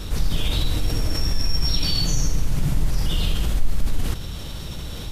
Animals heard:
Black-throated Green Warbler, Eastern Wood pewee, Red-eyed Vireo